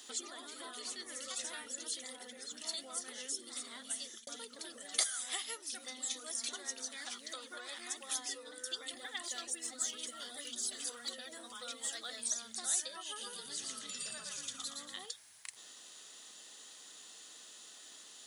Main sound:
speech